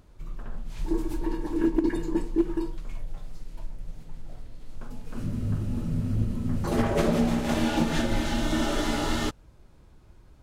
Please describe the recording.
The various sounds of the plumbing in the bathroom of a cruise liner in heavy weather crossing the Bay of Biscay.